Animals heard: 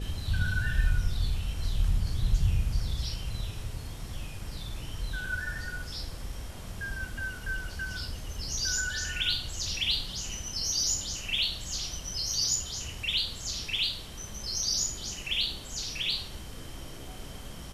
Cabanis's Wren, Long-tailed Manakin, Rufous-breasted Wren